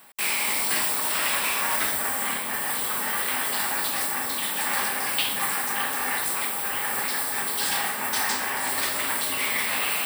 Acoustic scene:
restroom